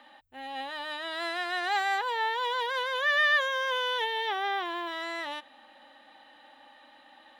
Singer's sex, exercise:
female, scales